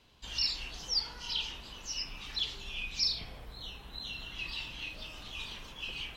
suburban atmos many birds
Suburban atmos. Wind through trees, bird calls.